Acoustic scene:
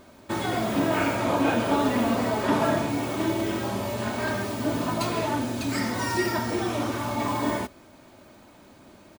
crowded indoor